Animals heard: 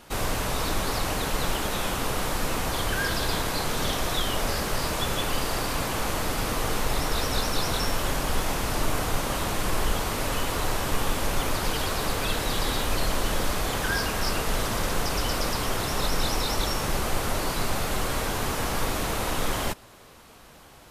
Green-tailed Towhee, Mountain Quail, Yellow-rumped Warbler